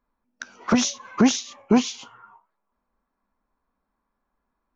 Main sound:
sniff